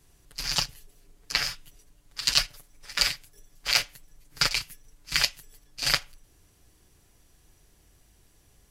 Pepper mill grinds pepper.
breakfast, cook, cooking, food, grinding, kitchen, mill, pepper, restaurant